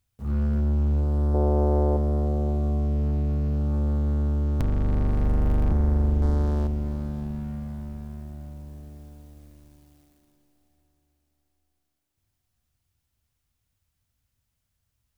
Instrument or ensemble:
contrabass